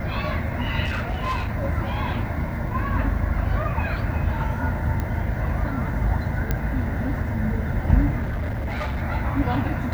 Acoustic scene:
residential area